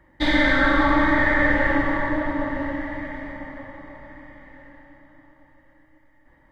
cat synth
A cat crying. Purely synth generated - part of my Strange and Sci-fi pack which aims to provide sounds for use as backgrounds to music, film, animation, or even games.
atmosphere, music, sci-fi, city, dark, processed, cat, space, electronic, strange, animal, ambience, synth